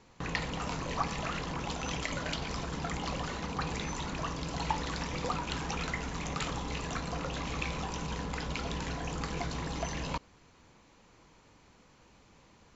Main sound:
pump